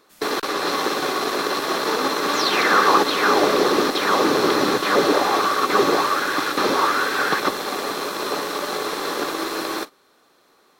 Radio annoyance
annoyance, electricity, error, futz, human, looping, medium, noise, radio, seamless, static, tempo, tune, tunning, voice